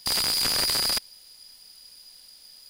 mandelbrot 0.1902+0.0311j imag
Experiments with noises Mandelbrot set generating function (z[n + 1] = z[n]^2 + c) modified to always converge by making absolute value stay below one by taking 1/z of the result if it's over 1.
additive, chaos-theory, mandelbrot, noise, synthesis